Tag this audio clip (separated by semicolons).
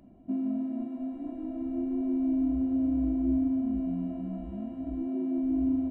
Halloween; synthesizer; experimental; atmosphere; drone; radiophonic; haunted; sci-fi; space; 60s; 50s; sinister; 70s; spooky; weird; confusion; terrifying; groovebox; fx; terror; science-fiction; horror; creepy; dark